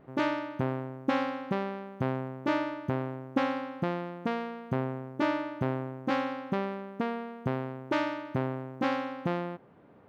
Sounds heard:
keyboard (musical), musical instrument, music